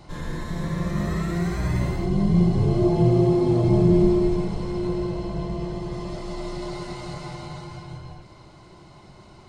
PANTIGNY JeanLoup 2017 2018 eerieEncounter
I recorded my nail sliding against the the bass E string of my folk guitar.
I then extended this sample using the Paulstretch effect, which created an atmospheric ambient sound.
Then, I used the very beginning of the original sample without altering it. It sounded like a footstep on an old wooden floor.
I copied this sound several times so that it could sound like somebody walking slowly.
I varied the pitch of some of these footsteps, and then I amplified them so that it sounds like the footsteps are
getting closer. The noise only comes from the left side at the beginning, and ends up at the middle when the door opens.
Once again, I used the sliding finger noise, reduced the tempo and added a gradual pitch augmentation to mimic
the sound of an old door being opened.
Typologie/morphologie de P. Schaeffer
(son long et varié qui le rend difficile à analyser selon la typologie et la morphologie de Schaeffer)
C'est un son continu complexe (X) auquel s'ajoute des itération complexes (X'').
fear, haunted, horror, nightmare, sinister